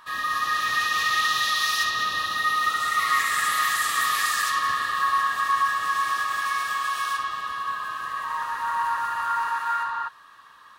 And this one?
Ooh Fantasy deep Vocal Fantasy Ambient SFX 20200929
Ooh Fantasy deep Vocal Fantasy Ambient SFX
SFX conversion Edited: Adobe + FXs + Mastered
psychedelic, design, Ooh, vibrating, soundscapes, dreamlike, reverb, deep, Ambience, Vocal, SFX, dream, Ambient, preamp, Strange, unearthly, Fantasy, bizarre, cool, enormous, Horror